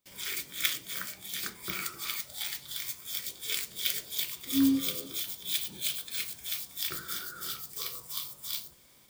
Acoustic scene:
restroom